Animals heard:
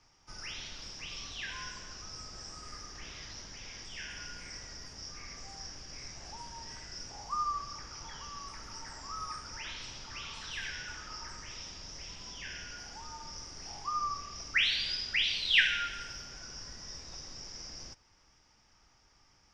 Gray Antbird, Screaming Piha, Thrush-like Wren, unidentified bird